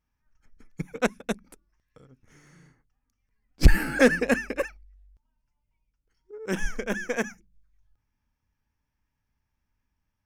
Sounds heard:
laughter, human voice